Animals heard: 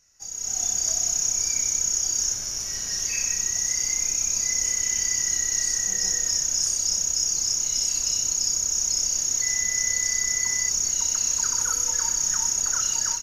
Black-faced Antthrush, Buff-breasted Wren, Cobalt-winged Parakeet, Gray-fronted Dove, Rufous-fronted Antthrush, Spot-winged Antshrike, Thrush-like Wren, unidentified bird